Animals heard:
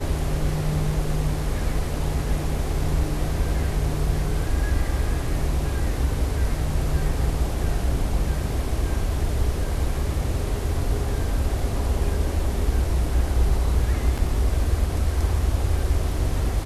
American Crow